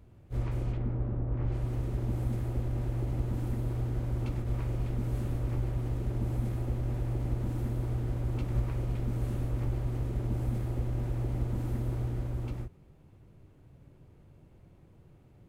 My laundry room.
factory, industrial, laundry, loop, noise